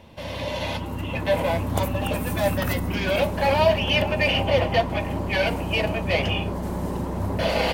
atmos boat
atmos and some conversations on a small boat trip in Antalya Turkey
atmos, boat, radio